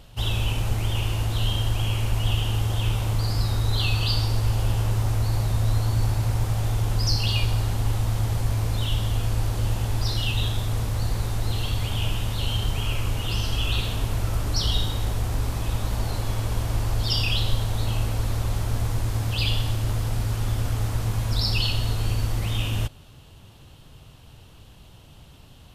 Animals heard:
Eastern Wood pewee, Red-eyed Vireo, Scarlet Tanager